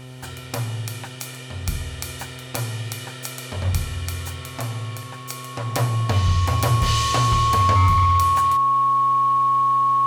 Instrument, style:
drum kit, latin